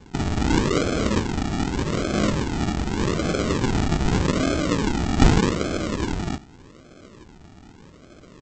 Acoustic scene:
cafe